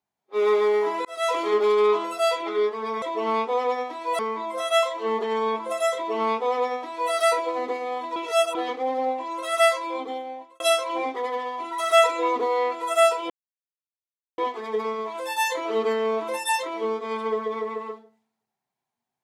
This is an acoustic violin loop recorded with GarageBand.